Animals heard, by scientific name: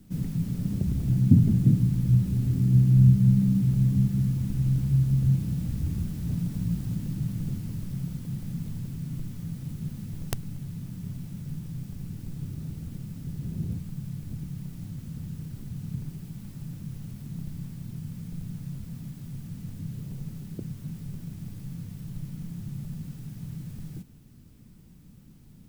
Tylopsis lilifolia